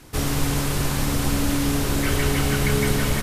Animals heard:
Steller's Jay, Townsend's Warbler